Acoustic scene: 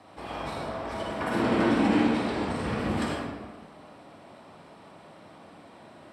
elevator